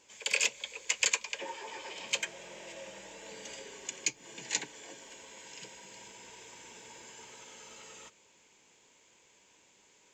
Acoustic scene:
car